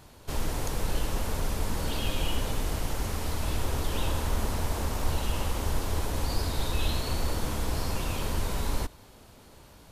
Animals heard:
Eastern Wood pewee, Red-eyed Vireo